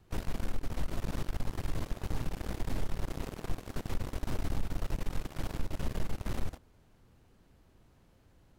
Brown noise generated with Cool Edit 96. No effects.